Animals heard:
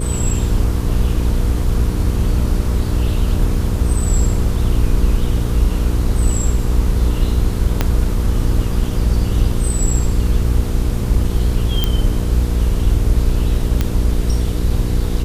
Hermit Thrush, Red-eyed Vireo